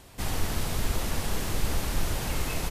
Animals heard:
American Robin